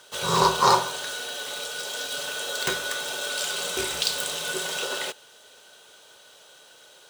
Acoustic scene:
restroom